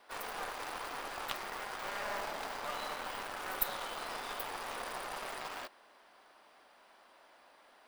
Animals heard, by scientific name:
Poecilimon ornatus